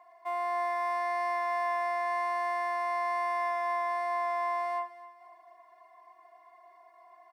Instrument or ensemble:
bassoon